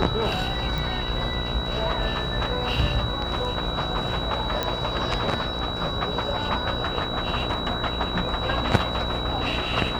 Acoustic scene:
crowded indoor